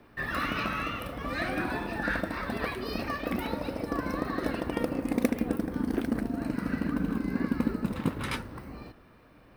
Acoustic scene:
park